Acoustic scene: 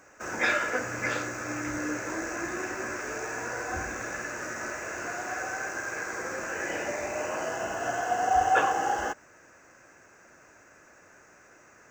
subway